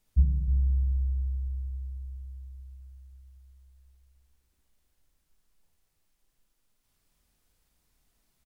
Shaman Hand Frame Drum 04 03
Shaman Hand Frame Drum
Studio Recording
Rode NT1000
AKG C1000s
Clock Audio C 009E-RF Boundary Microphone
Reaper DAW